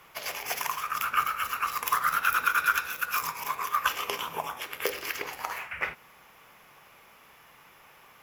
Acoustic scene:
restroom